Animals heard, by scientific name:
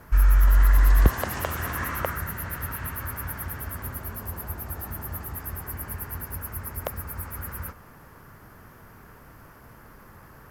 Neoconocephalus ensiger